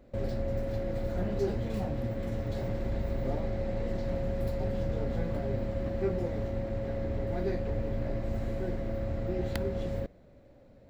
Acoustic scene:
bus